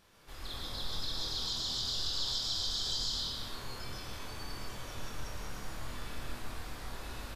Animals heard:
Blue Jay, Ovenbird, Winter Wren